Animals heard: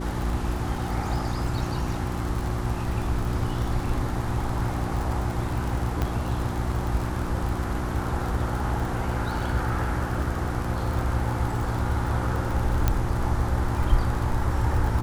Yellow Warbler